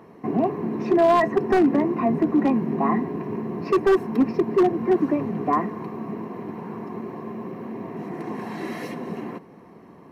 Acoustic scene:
car